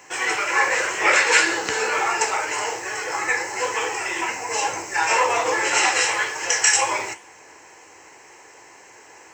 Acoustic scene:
restaurant